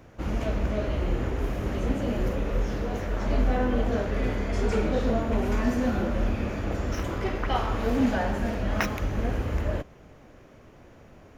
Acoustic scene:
subway station